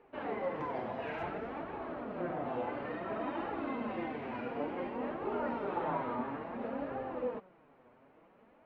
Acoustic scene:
crowded indoor